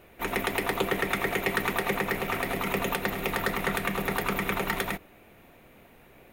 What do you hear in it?
Electrical sewing machine branded "Victoria". You can hear the overload of the electrical motor driving the
machine as the pedal is pushed before start.
Recorded through the internal stereo mike of a Sony EX1 camera.
field-recording, machine, noise, stereo